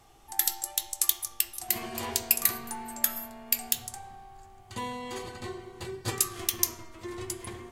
Recording of a crackling broken music box that someone sent to me for sounddesigning purposes. I recorded it through a pair of Neumann KLM 102, throwing it into a grand piano. The room was quite a bit reverberant.
broken, piano, musicbox, experimental, cracking, acoustic, music-box, dare-9